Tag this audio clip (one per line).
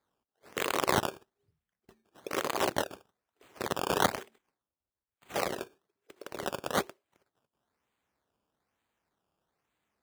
Foley
hairbrush
hygiene
morning-routine
onesoundperday2018